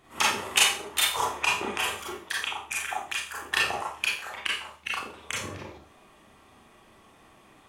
Ulsanbear eating seafoodfish1
eat, seafood, fish, eating, food